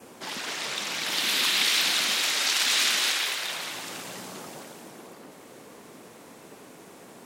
water baltic sea waves heavy frequent close perspective mono
This sound effect was recorded with high quality sound equipment and comes from a sound library called Baltic Sea which is pack of 56 high quality audio files with a total length of 153 minutes. In this library you'll find various ambients recorded on the shores of the Baltic Sea.
baltic, atmosphere, waves, heavy, splashes, whoosh, sea, noise, watery, ambient, wave, atmo, location, swell, water, ambience, splash, soundscape